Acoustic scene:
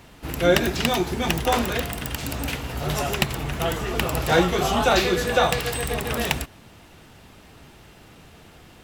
crowded indoor